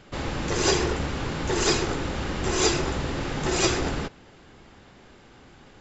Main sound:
slide rail